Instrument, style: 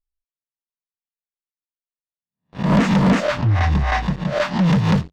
drum kit, neworleans